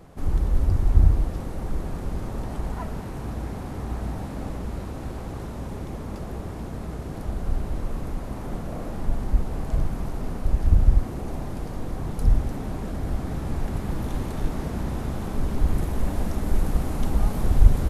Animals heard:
Canada Goose